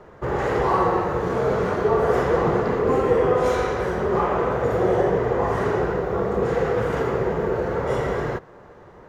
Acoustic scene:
restaurant